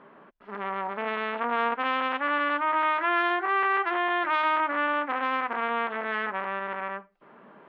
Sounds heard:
trumpet, brass instrument, musical instrument, music